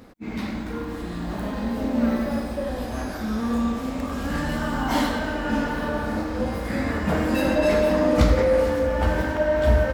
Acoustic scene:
cafe